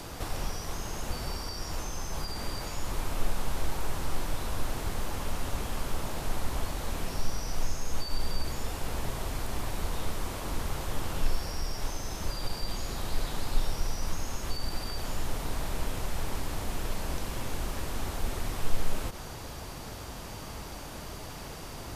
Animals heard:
Black-throated Green Warbler, Ovenbird